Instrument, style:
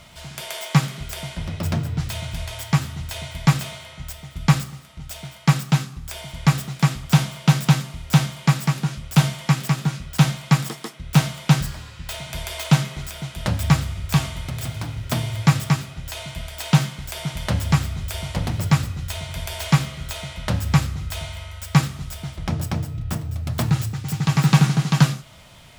drum kit, latin